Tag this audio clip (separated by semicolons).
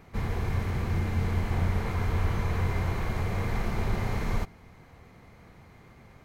korea; traffic; stairs; field-recording